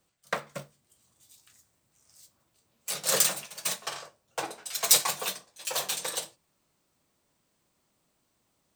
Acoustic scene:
kitchen